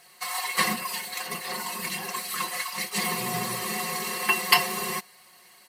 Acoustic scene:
kitchen